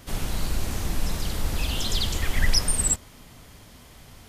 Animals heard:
Red-eyed Vireo, Unknown